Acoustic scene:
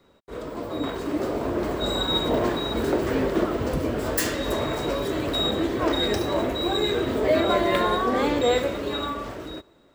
subway station